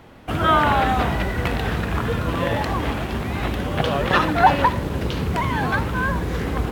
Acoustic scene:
park